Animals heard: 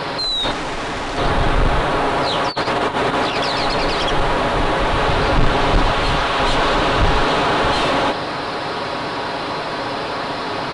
Eurasian Skylark, Hawaii Amakihi